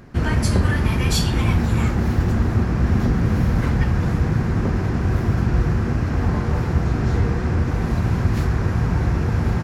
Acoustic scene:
subway